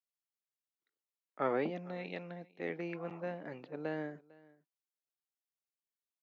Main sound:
sigh